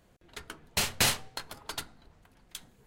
Hitting a coffee machine at Poblenou Campus UPF bar.